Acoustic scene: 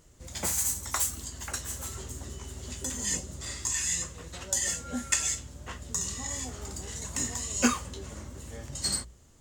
restaurant